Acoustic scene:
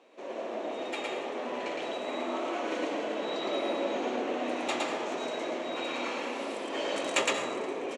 subway station